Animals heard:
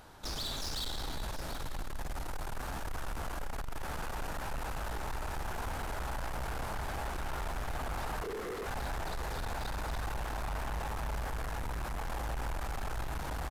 Ovenbird